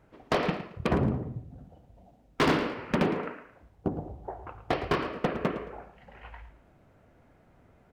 Fireworks in city
Recorded in a city with several firework displays nearby. Reverberation from buildings is quite noticeable. Recorded by a Wileyfox Storm.